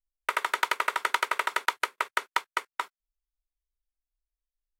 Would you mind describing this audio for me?
Similar to a wheel from a game show slowing down
This sound is remixed from: mialena24